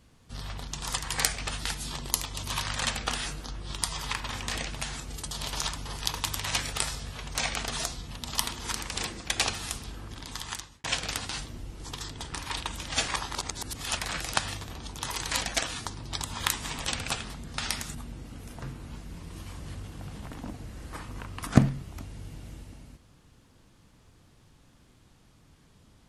Turning the pages of the book Exodus in the bible (dutch translation) the church has given my father in 1942. A few years later my father lost his religion. I haven't found it yet.
book, paper, turning-pages